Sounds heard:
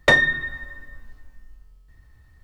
piano, keyboard (musical), musical instrument, music